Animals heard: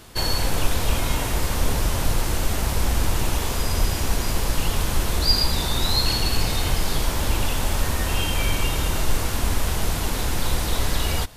Eastern Wood pewee, Hermit Thrush, Ovenbird, Red-eyed Vireo